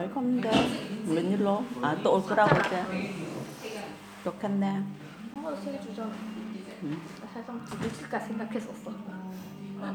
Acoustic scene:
crowded indoor